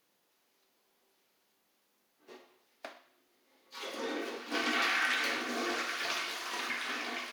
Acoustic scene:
restroom